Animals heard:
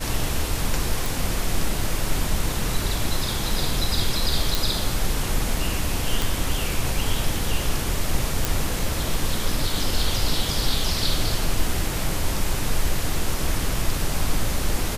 Ovenbird, Scarlet Tanager